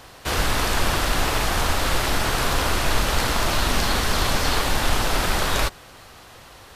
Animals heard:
Black-throated Blue Warbler, Ovenbird